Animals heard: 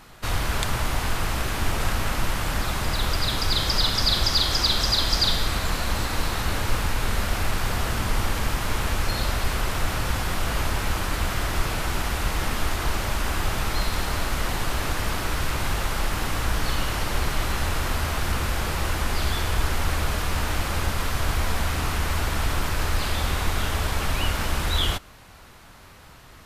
Blackburnian Warbler, Ovenbird, Red-eyed Vireo, Scarlet Tanager